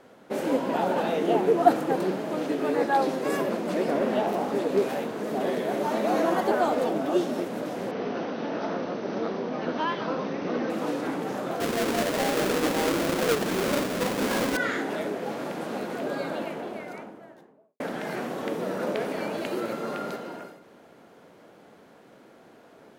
Lively street ambiance in downtown Seville, people talking in Spanish. Soundman OKM mics into Sony PCM M10